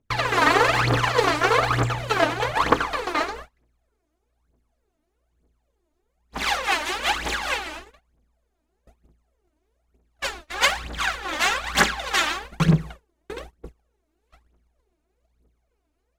Motel 6 Ice Maker Machine
We went to Motel 6 in Chedar City and there was one sound that bothered me the whole night long and it was a vending machine right next door to our room and people came all night long to get drinks and Ice out of the ice crushing machine!
On one hand, yes I couldn't sleep but on the other hand is it a great sound effect.
Device: Zoom H6
POWER, MOTOR, vending, machinery, machine, COMPRESSOR, hum, icemaker, mechanical, cubes, ice, Sounds